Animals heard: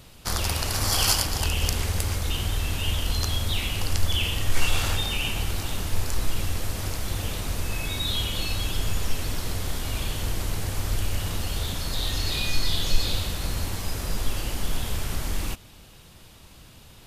Hermit Thrush, Ovenbird, Red-eyed Vireo, Scarlet Tanager